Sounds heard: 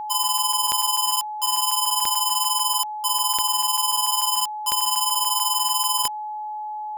alarm